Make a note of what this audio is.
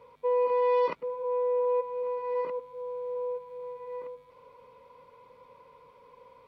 a small note which was extensive delay (tape and reverse) and feedback. used a marshall vintage 8080 combo with a shure sm58 miking it